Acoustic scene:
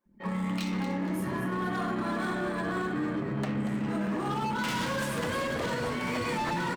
cafe